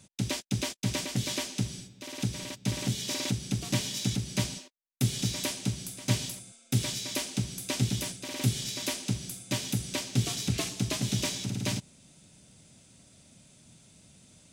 Jungle Drums based off of amen breaks
I created this drum loop based off some individual amen drum sounds I found on this site. The bpm is 140
140, tempo, Jungle, breaks, bpm, drums, amen, mutes